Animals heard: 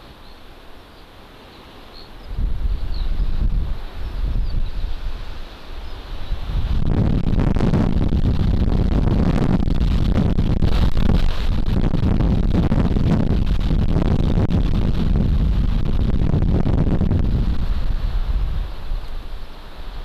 Eurasian Skylark